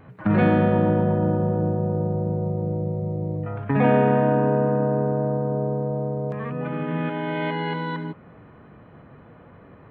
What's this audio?
Glory Hotel (fixed track 55)
Track: 55/100
Genre: Lo-Fi
Fixed track.